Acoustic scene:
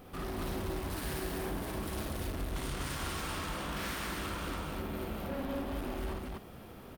elevator